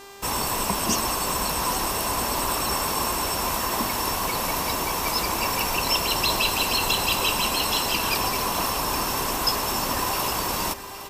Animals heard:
Crowned Hornbill